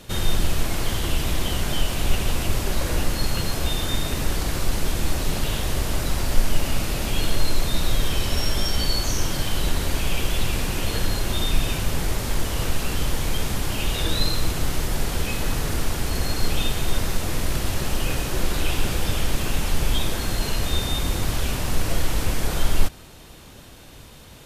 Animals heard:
American Robin, Black-capped Chickadee, Black-throated Green Warbler, Blue Jay, Eastern Wood pewee, Red-eyed Vireo